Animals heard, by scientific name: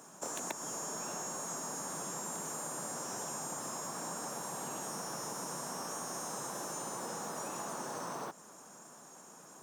Neotibicen canicularis